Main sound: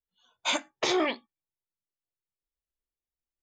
throat clearing